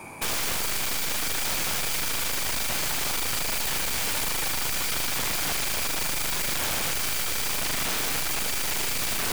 Cricket in bush 2
Recording of the Prague ambiance in the evening.
Recorded at night in august, on the Prague periphery. Crickets, cars, trams in distance, steps, sirens.
Recroded with Sony stereo mic on HI-MD
prague, evening, praha, cricket, city, night, amb